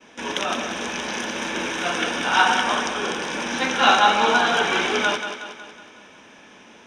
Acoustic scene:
restaurant